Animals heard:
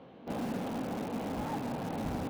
Canada Goose